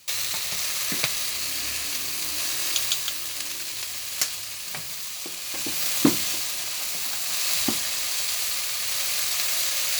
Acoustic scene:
kitchen